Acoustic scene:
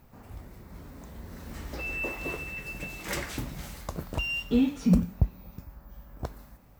elevator